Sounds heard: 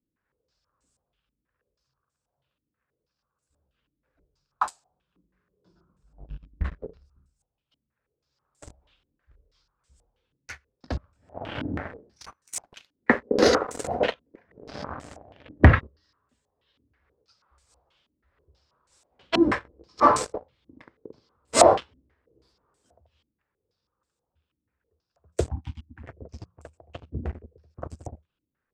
door open close, footsteps, keyboard typing, keychain, light switch, wardrobe drawer open close